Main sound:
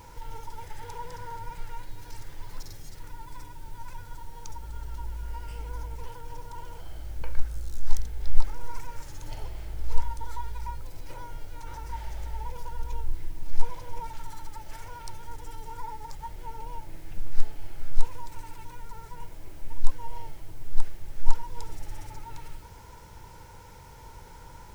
mosquito